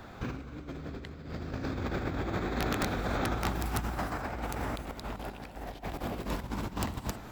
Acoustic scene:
street